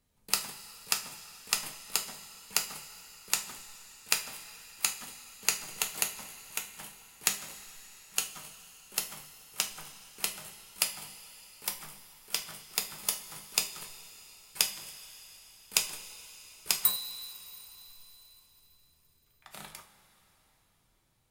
A old typewriter with all sounds you need
typewriter, old, machine